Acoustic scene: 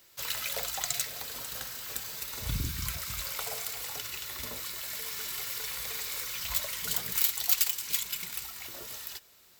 kitchen